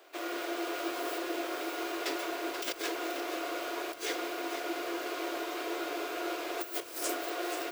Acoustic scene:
kitchen